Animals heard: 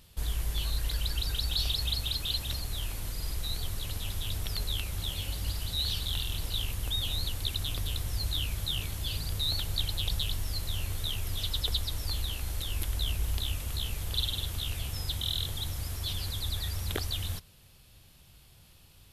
Eurasian Skylark, Hawaii Amakihi